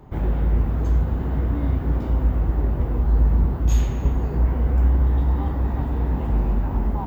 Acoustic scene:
residential area